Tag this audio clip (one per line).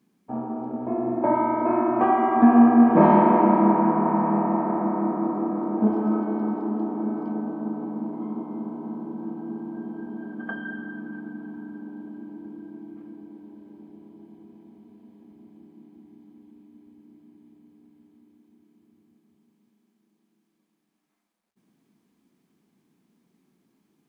spooky
detuned-piano
disturbing
piano
horror
eery
halloween-special
ghostly
processed
halloween
old
ghost
doom